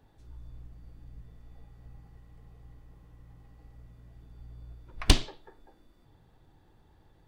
fridge door open 01
opening a fridge door
door, fridge, open